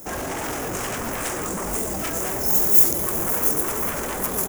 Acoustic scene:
crowded indoor